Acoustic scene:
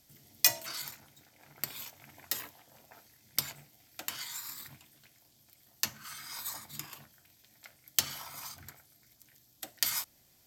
kitchen